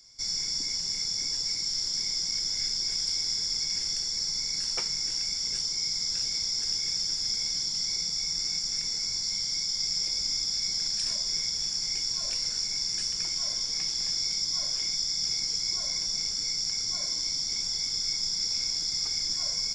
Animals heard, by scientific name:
Physalaemus cuvieri